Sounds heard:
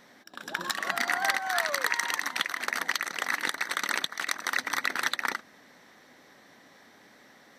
applause, cheering, human group actions